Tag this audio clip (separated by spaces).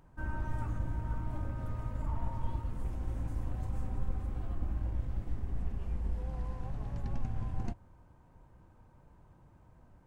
geo-ip islam-prayer istanbul uskudar turkey ezan boat